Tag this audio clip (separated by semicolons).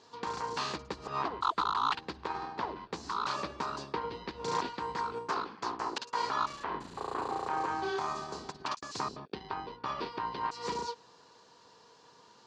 dbglitch; fruity; loops; samples; vst